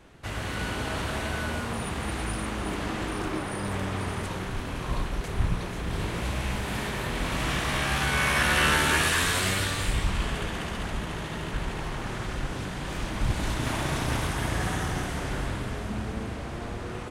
street-BCN
The streets of Barcelona. sounds of cars, scooters and people talking.
barcelona, street, field-recording